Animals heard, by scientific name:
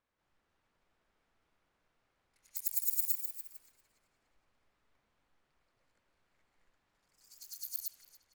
Parnassiana coracis